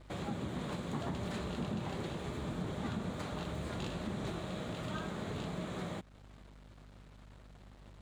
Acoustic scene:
subway